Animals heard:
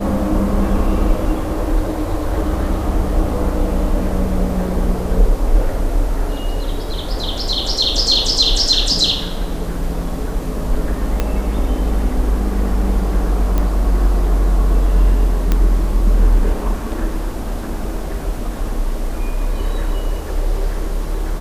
Hermit Thrush, Ovenbird, Red-winged Blackbird